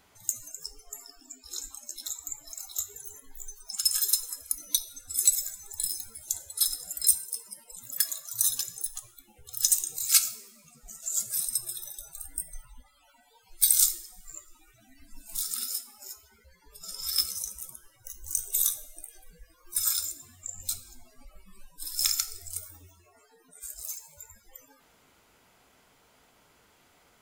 playing around with some chains